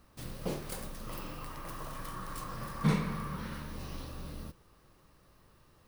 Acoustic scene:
elevator